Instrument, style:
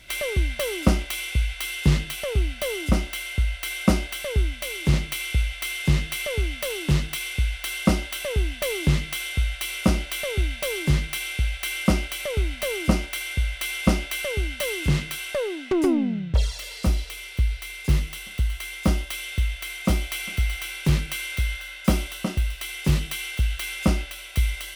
drum kit, dance